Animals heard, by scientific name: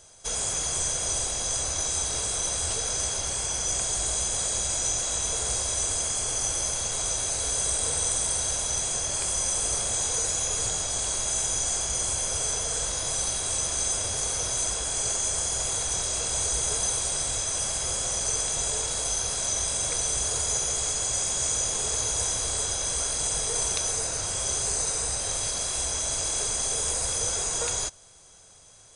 Boana faber